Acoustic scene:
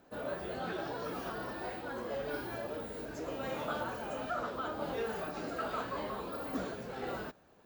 crowded indoor